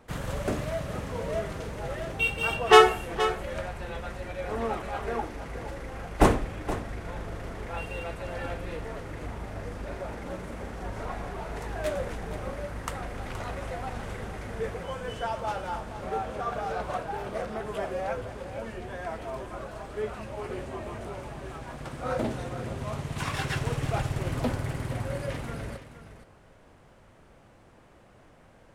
bus station street Haiti light crowd ext motorcycles pass2
bus station street Haiti light crowd ext motorcycles pass
bus, crowd, Haiti, light, station, street